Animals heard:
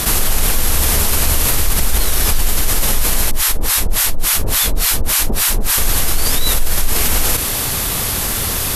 Hawaii Amakihi